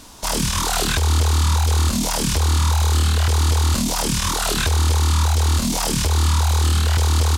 becop bass 1
Part of my becope track, small parts, unused parts, edited and unedited parts.
A bassline made in fl studio and serum.
A long grinding and low talking bassline
loop, fl-Studio, Djzin, low, bass, techno, dubstep, wobble, Xin, grind, electronic